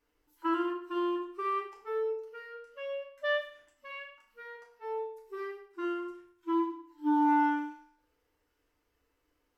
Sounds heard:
wind instrument and woodwind instrument, musical instrument, music